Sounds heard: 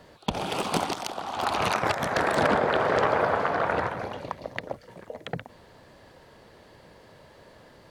fill (with liquid), liquid